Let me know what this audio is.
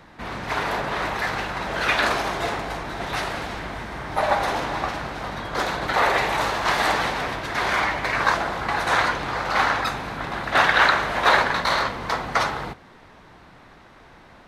Field recording of a demolition plant in a Paris suburb. Demolition waste is beeing sorted and filled in a container. Record with a zoom h2n in X/Y stereo mode. There's a train passing by at the end; since it seemed to fit naturally in the soundscape, I chose not to remove it...